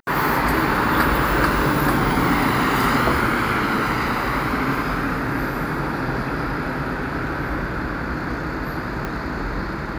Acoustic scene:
street